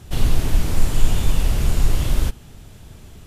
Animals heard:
Red-eyed Vireo